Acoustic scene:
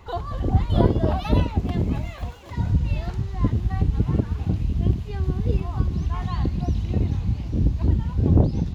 residential area